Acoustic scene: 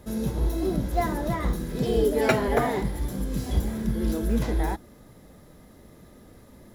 restaurant